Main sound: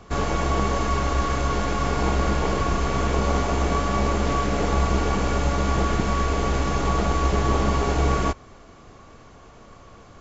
fan